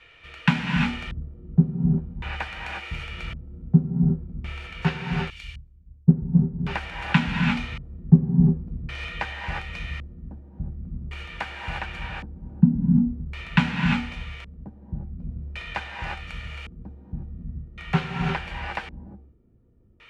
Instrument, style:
drum kit, latin